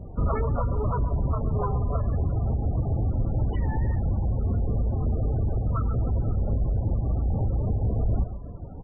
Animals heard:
Canada Goose, Wood Duck